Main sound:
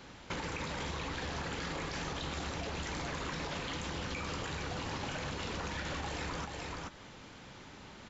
pump